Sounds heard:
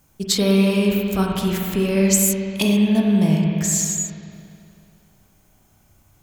female speech and woman speaking, speech, human voice